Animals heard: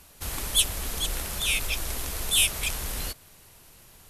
Hawaii Amakihi